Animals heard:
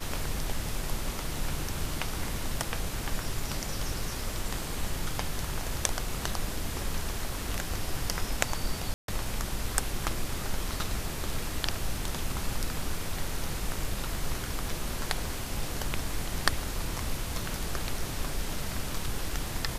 Black-throated Green Warbler, Blackburnian Warbler